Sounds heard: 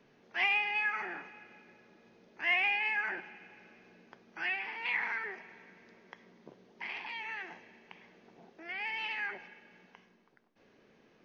cat, domestic animals and pets, animal